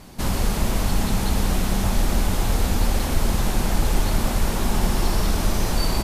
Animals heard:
Black-throated Green Warbler, Red Crossbill